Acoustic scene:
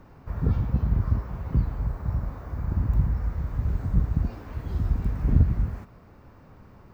residential area